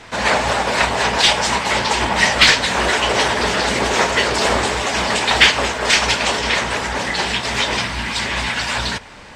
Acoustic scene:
restroom